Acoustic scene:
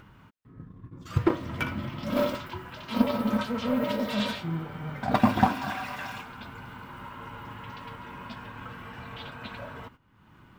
restroom